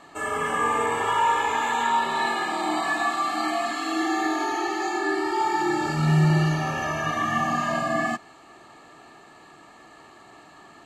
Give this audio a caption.
06 chant bunker (04+05 combo)
strange sound design, . Fifth step of processing of the bunker singing sample in Ableton. recorded simultaneously the two previous samples (for more power and variations).